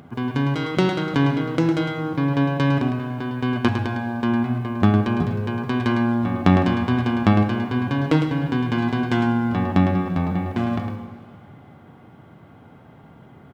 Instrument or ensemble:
acoustic guitar